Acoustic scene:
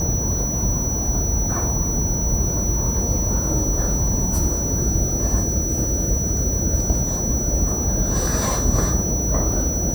residential area